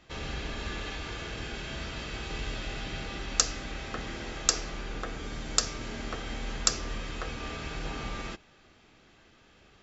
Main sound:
valve